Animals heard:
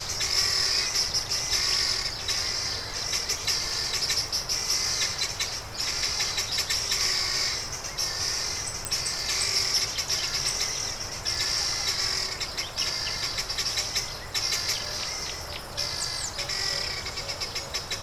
Helmeted Guineafowl